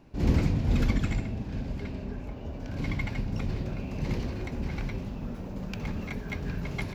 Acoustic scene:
bus